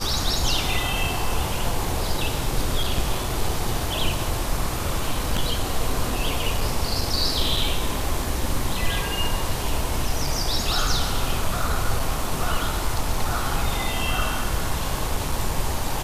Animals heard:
American Crow, Chestnut-sided Warbler, Mourning Warbler, Red-eyed Vireo, Wood Thrush